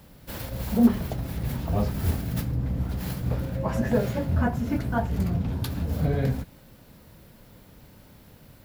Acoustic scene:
elevator